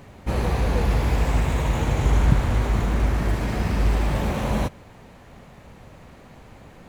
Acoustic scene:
street